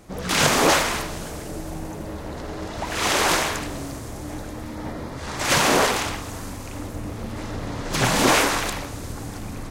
Water wave Beach Peoples Field-recording 200815 0036
Water wave Beach Peoples ships Field-recording
Recorded Tascam DR-05X
Edited: Adobe + FXs + Mastered
beach, coast, field-recording, nature, ocean, Peaceful, people, Peoples, sea, seaside, ships, shore, speak, vast, water, wave, waves